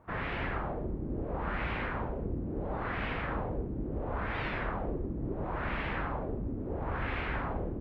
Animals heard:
Hawaii Amakihi